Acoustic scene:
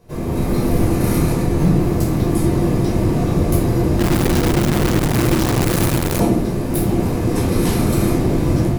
subway station